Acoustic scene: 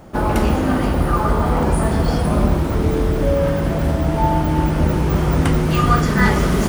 subway station